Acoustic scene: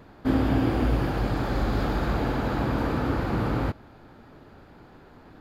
street